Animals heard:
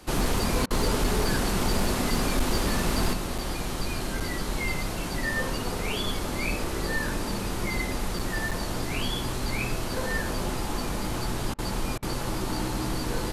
Yellow-backed Oriole